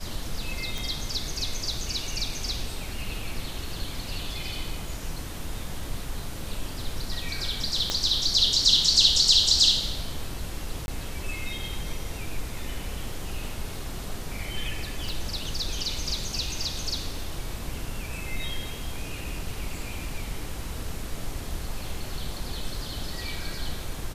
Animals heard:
American Robin, Ovenbird, Rose-breasted Grosbeak, Scarlet Tanager, Wood Thrush